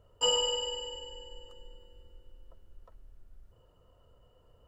Toy records#17-B3-03
Complete Toy Piano samples. File name gives info: Toy records#02(<-number for filing)-C3(<-place on notes)-01(<-velocity 1-3...sometimes 4).
Enjoy!
toypiano, toy, hifi, samples, sample, studio, instrument